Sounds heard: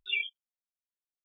bird, wild animals, animal